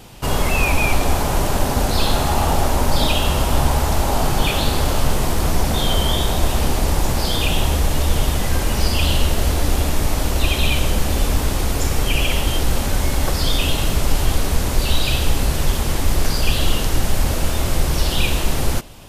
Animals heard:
Eastern Wood pewee, Hermit Thrush, Red-eyed Vireo, Unknown